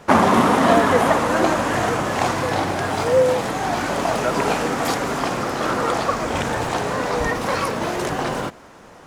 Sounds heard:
livestock and farm animals and working animals, animal